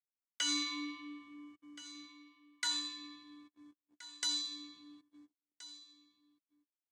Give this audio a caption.
Striking a Water Bottle
Hitting a half-full insulated Klean Kanteen water bottle with various objects. First short set with my fingertip, second set with the side of my varnished tin Starbucks coffee mug and the third set with the side of a standard 3/8" plastic Sharpie marker.
According to my synth, this is extremely close to, if not spot-on with a D-natural (294 Hz).
aluminum, beat, bottle, container, d-natural, perc, plastic, resonance, resonating, strike, water